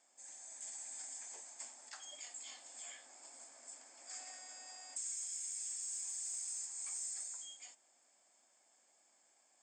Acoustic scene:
bus